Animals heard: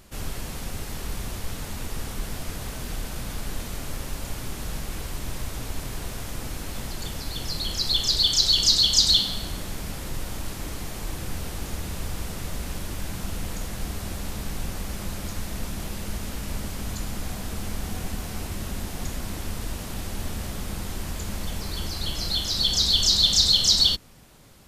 Ovenbird